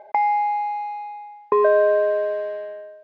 FM Elevator bell
THE Elevator bell of all bells
effect, bell, elevator